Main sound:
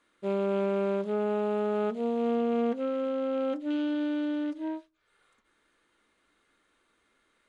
saxophone